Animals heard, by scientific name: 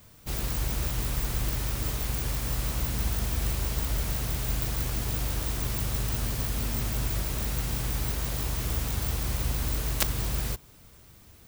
Poecilimon zwicki